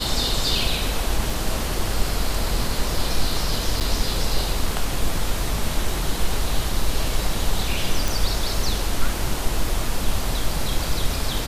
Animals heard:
Chestnut-sided Warbler, Ovenbird, Red-eyed Vireo